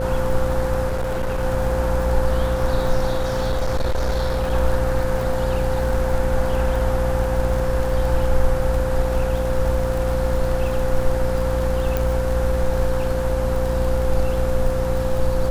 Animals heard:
Ovenbird, Red-eyed Vireo